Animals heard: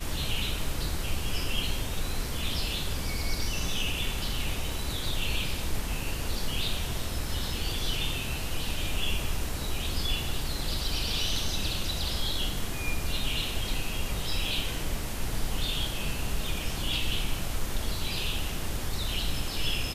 Black-throated Blue Warbler, Black-throated Green Warbler, Eastern Wood pewee, Hermit Thrush, Ovenbird, Red-eyed Vireo